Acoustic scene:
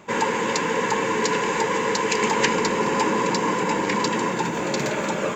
car